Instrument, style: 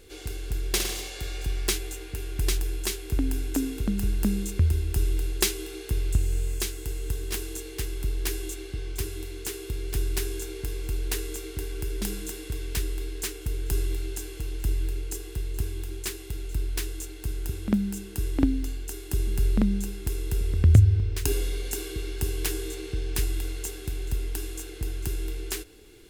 drum kit, latin